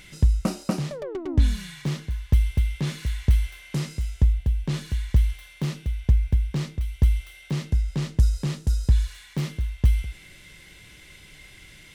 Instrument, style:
drum kit, rock